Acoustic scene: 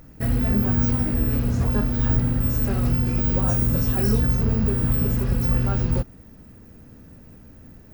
bus